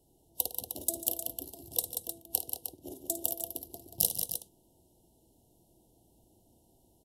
Mogalyn Sequencer Rebuilt
Plucked sounds from a Mogalyn sequencer.
instrument, pluck, recorded